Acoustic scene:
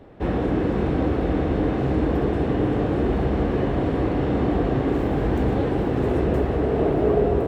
subway